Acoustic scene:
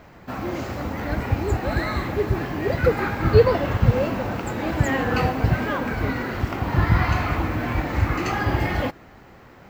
park